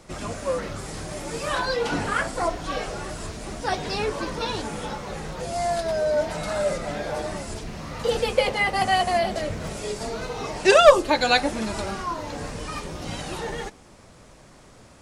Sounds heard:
insect, wild animals, animal